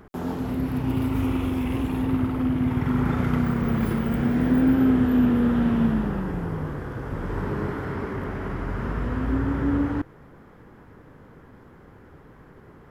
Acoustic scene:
street